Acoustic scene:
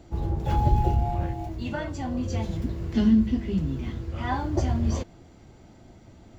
bus